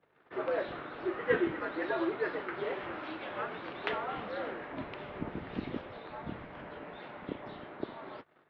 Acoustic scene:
park